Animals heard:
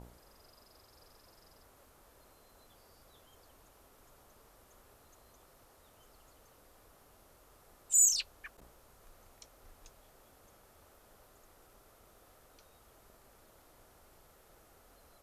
American Robin, Dark-eyed Junco, White-crowned Sparrow